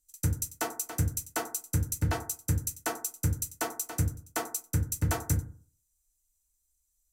SMG Loop Drum Kit 1 Mixed 160 BPM 0097
160-BPM, drumloop, kick-hat-snare